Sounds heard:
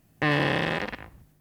fart